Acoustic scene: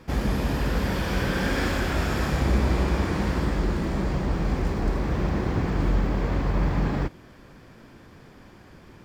street